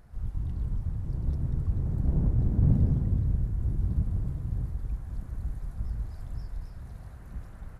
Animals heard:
American Goldfinch